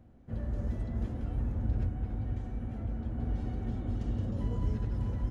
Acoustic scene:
car